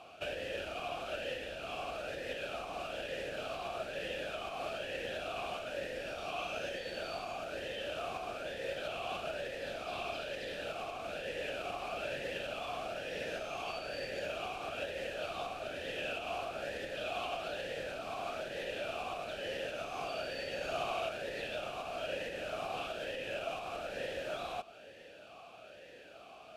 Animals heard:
Black-throated Green Warbler, Ovenbird, Red-eyed Vireo